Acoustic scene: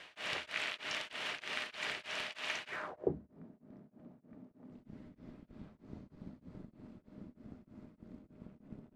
kitchen